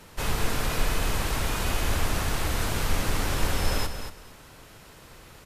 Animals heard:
Black-throated Green Warbler